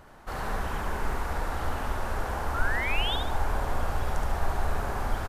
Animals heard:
Red-eyed Vireo